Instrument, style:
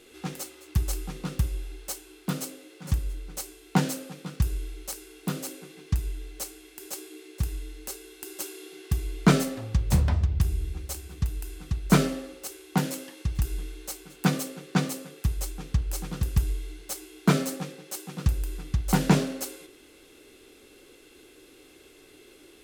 drum kit, jazz